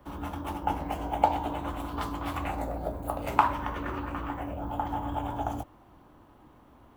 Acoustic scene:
restroom